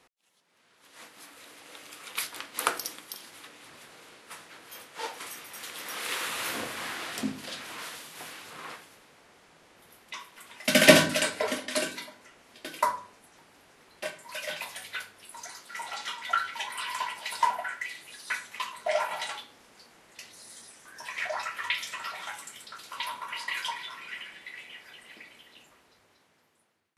Diarrhea Sounds
Doing number 2 in the toilet, my current medication gives me this. Recorded with CanonLegria.